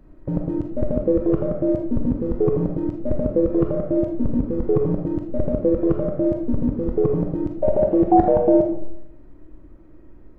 george in da tekjunglematrix
a button sequence of a phone transformed into a tekno sound
weird, phone